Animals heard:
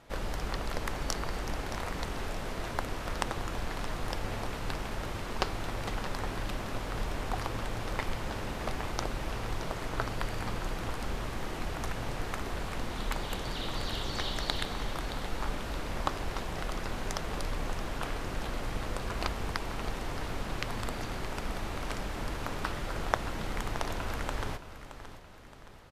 Black-throated Green Warbler, Ovenbird